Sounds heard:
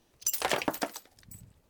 shatter, glass